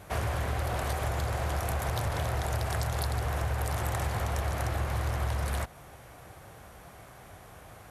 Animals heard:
Black-capped Chickadee